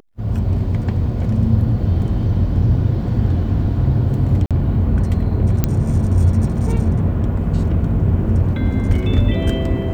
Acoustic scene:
car